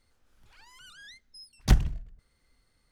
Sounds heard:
squeak, slam, door, domestic sounds and home sounds